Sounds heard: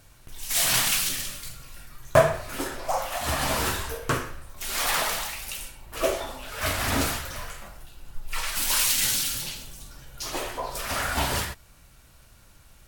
bathtub (filling or washing), domestic sounds and home sounds